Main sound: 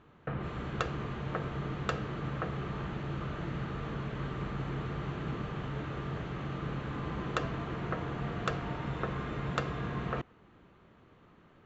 valve